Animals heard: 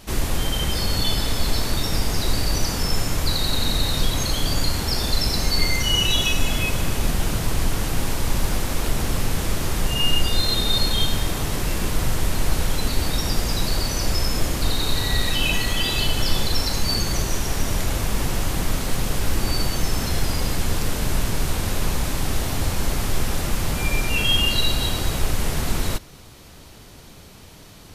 Hermit Thrush, Winter Wren